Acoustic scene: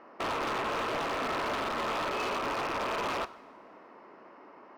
street